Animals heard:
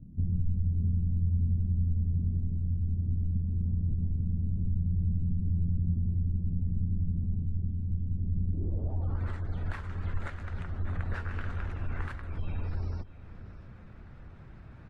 American Robin, Black-and-white Warbler, Black-throated Blue Warbler, Mourning Warbler